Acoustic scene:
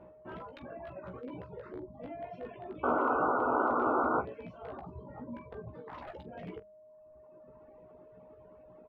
cafe